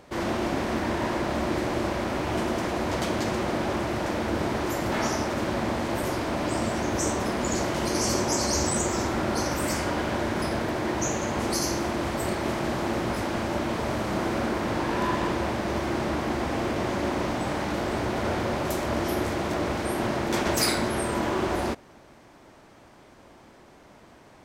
squirrel monkeys01
Squirrel monkeys calling and moving around their indoor exhibit. Recorded with a Zoom H2.